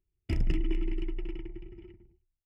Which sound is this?
tweezers boing 7
Tweezers recorded with a contact microphone.
close, contact, effect, fx, metal, microphone, sfx, sound, soundeffect, tweezers